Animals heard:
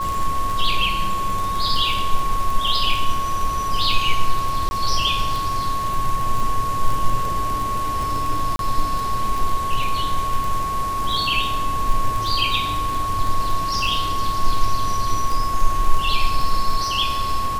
Black-throated Green Warbler, Eastern Wood pewee, Golden-crowned Kinglet, Ovenbird, Pine Warbler, Red-eyed Vireo